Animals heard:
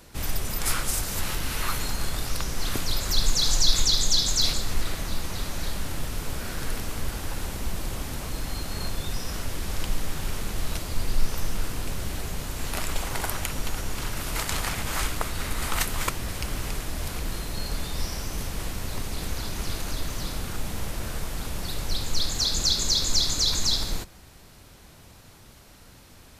Black-and-white Warbler, Black-throated Blue Warbler, Black-throated Green Warbler, Ovenbird